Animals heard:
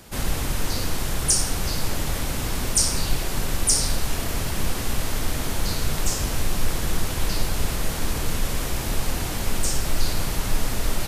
Eastern Chipmunk